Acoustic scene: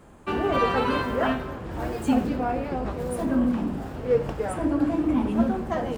subway station